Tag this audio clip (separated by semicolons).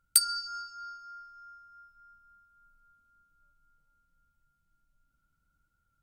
Christmas; percussion; bell